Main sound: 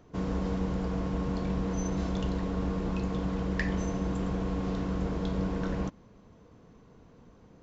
pump